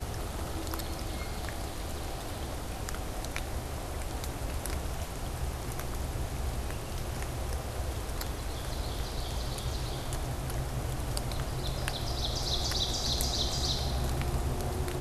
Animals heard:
Ovenbird